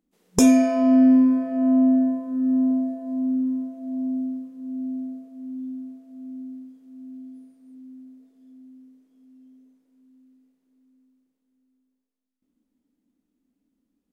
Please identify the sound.
Metal Bowl
The sound of a stainless steel mixing bowl being struck. Recording chain: Rode NT4 (stereo mic) - Sound Devices MixPre (Mic pre-amplifier) - Edirol R44 (digital recorder).
bell, bowl, ding, gong, metal, metalic, sonorous, stainless-steel, steel, struck